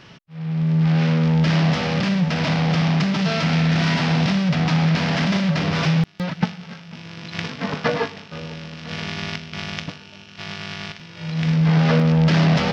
the tongue of dog number 2
radio, wave, future, SUN, space, star, sounds